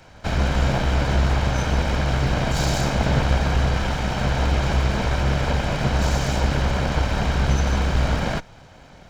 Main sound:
fan